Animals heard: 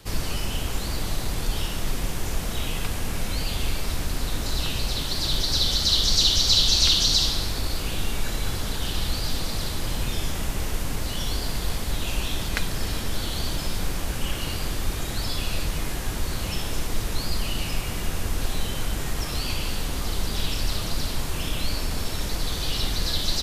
Black-throated Green Warbler, Eastern Phoebe, Ovenbird, Red-eyed Vireo, Wood Thrush